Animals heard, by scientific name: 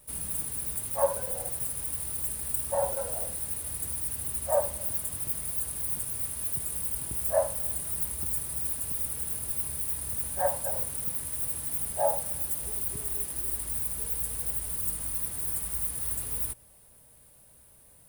Decticus albifrons